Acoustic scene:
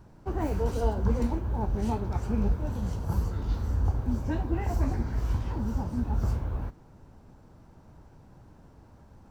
park